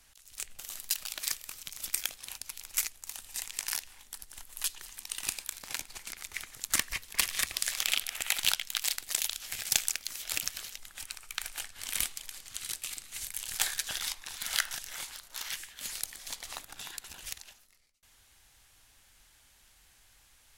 Rolling and twisting a big onion in my hand. The thin layered skin produces paper-like sounds. It has an abstract quality, like bustling of insects. It is perfect as a source for further processing and sculpting.